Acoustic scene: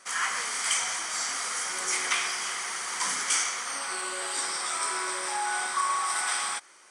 cafe